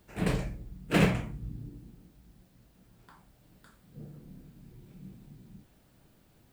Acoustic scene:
elevator